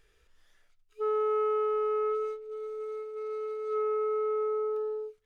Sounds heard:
wind instrument and woodwind instrument, musical instrument, music